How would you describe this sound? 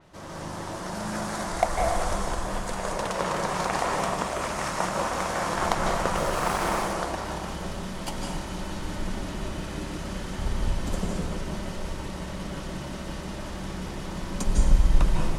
Car drives up on a gravel road, stops and door opens, person steps out